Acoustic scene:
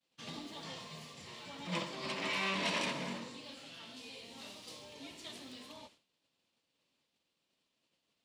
crowded indoor